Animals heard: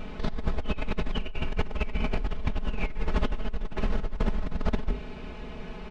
American Robin, Ovenbird, Red-eyed Vireo, Veery